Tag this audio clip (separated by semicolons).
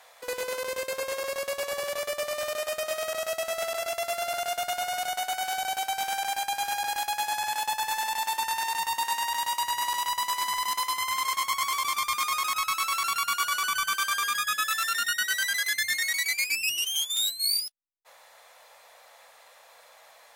Audacity; Rise; Sawtooth